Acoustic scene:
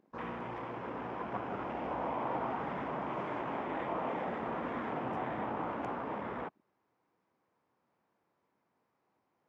street